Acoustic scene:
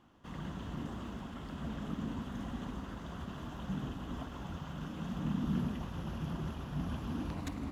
park